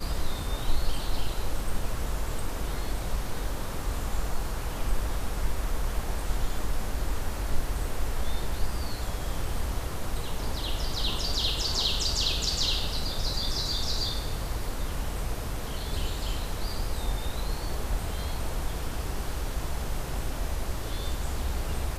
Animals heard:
Eastern Wood pewee, Hermit Thrush, Mourning Warbler, Ovenbird